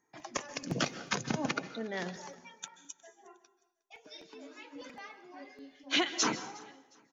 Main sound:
sneeze